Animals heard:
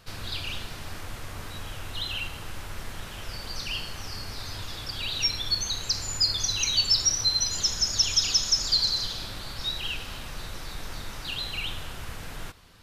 Louisiana Waterthrush, Ovenbird, Red-eyed Vireo, Winter Wren